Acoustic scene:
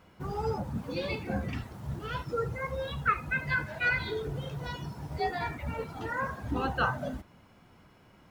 residential area